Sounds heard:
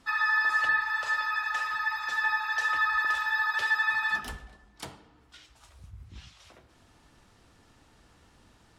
bell ringing, door open close, footsteps